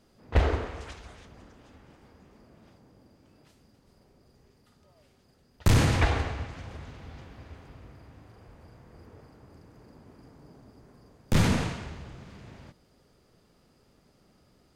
FireWorks PortCarbon2004 FSP4816
This recording was made in the parking lot of a church. On the other side of a line of trees was the launch pad for the towns fire work show. The mic is angled at the sky. Along with the big round booms and flat smacky booms you can also make out the swish as rockets swirl through the air. In between booms, whistles and fizzles you you can also hear the sound of the debris from the cardboard shells falling around me. Sometimes they were on fire, though you can't hear that quality in the audio. It's good for fireworks and is pretty easy to EQ for more of a distant quality. I find it's more fun using it to sweeten weapons. The full recording is 29 minutes.